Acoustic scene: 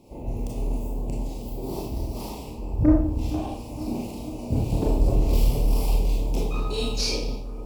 elevator